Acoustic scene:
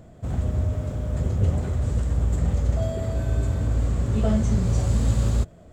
bus